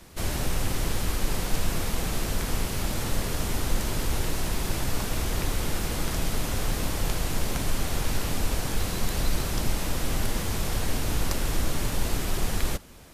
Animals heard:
Yellow-rumped Warbler